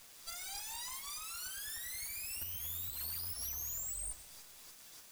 high frequencies G#3
This sample is part of the "K5005 multisample 20 high frequencies"
sample pack. It is a multisample to import into your favorite sampler.
It is a very experimental sound with mainly high frequencies, very
weird. In the sample pack there are 16 samples evenly spread across 5
octaves (C1 till C6). The note in the sample name (C, E or G#) does
indicate the pitch of the sound. The sound was created with the K5005
ensemble from the user library of Reaktor. After that normalizing and fades were applied within Cubase SX.
weird, experimental, reaktor, multisample